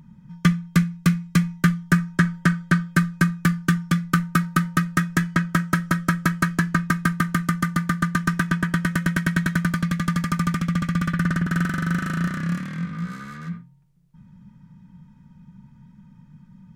clear plastic globe dropping
Clear plastic globe dropped and bouncing on stone tile floor